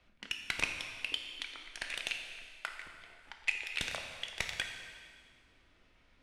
Miked at 3-4" distance.
Crumpling and twisting a metal pop can.